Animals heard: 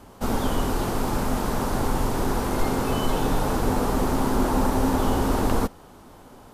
Hermit Thrush, Red-eyed Vireo